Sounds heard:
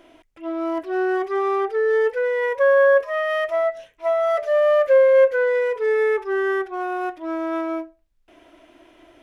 wind instrument and woodwind instrument, musical instrument, music